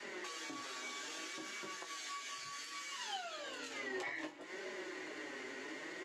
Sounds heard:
vacuum cleaner, wardrobe drawer open close